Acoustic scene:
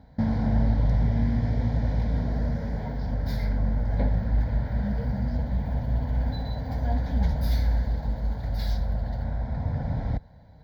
street